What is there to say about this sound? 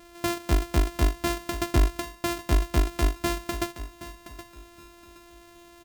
A slow dnb beat @120bpm... pulse !